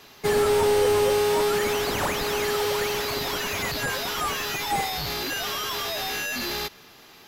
Radio Glitch SFX
8-Bit, broken, C64, distort, error, Glitch, Lo-Fi, machine, program, radio, robot